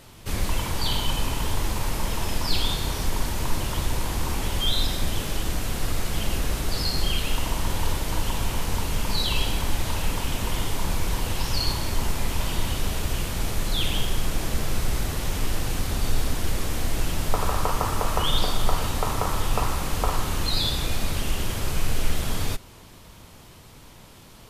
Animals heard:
Black-throated Green Warbler, Blue-headed Vireo, Yellow-bellied Sapsucker